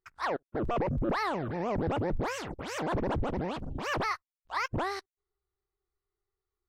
These samples made with AnalogX Scratch freeware.